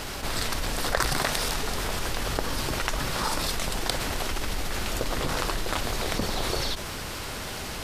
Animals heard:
Ovenbird